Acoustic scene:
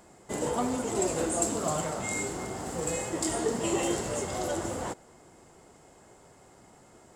subway station